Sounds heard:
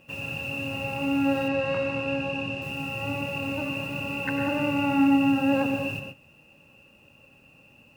cricket, buzz, insect, wild animals, animal